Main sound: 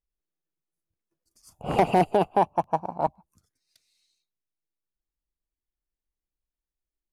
laughter